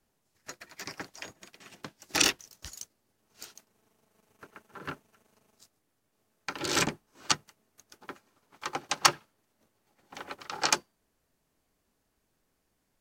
Fiddling with a door lock, with multiple attempts which some fails.